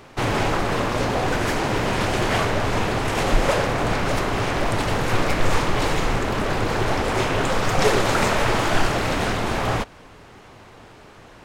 on the dam of the Möhne Reservoir
Recording of the waves from one of the two houses on the dam of the Moehne reservoir. I had to shelter there, as the wind was too strong otherwise to do a decent recording. AT835ST microphone and Oade FR-2le recorder.